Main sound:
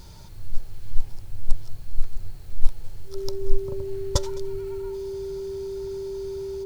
mosquito